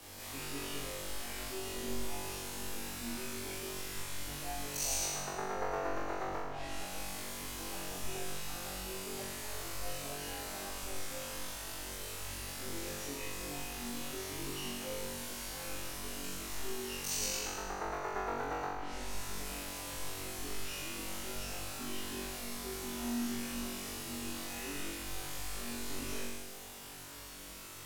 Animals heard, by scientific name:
Parnassiana chelmos